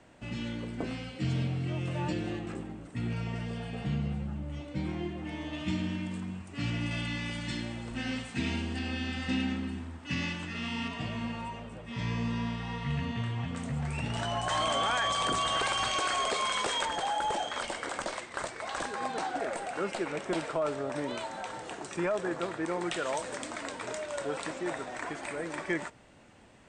Three Saxophones at a Romanian festival
Recorded at a Romanian Spring Festival in Lilburn, Georgia.